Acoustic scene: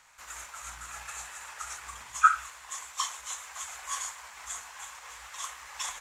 restroom